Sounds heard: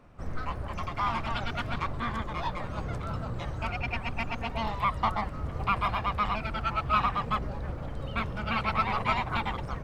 bird, fowl, wild animals, animal, livestock and farm animals and working animals